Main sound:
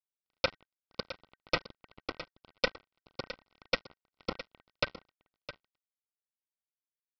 valve